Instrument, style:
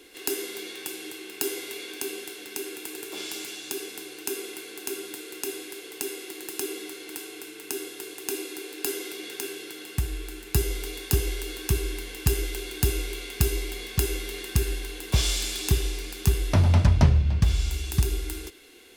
drum kit, jazz